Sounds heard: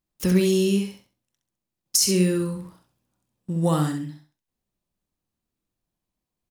female speech and woman speaking, speech, human voice